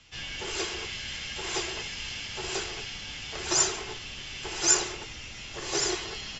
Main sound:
slide rail